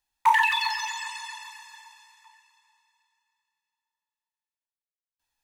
power up2
Small power-on notification sound.
ascending, game, harsh, increase, notifycation, power-up, sweetener, ui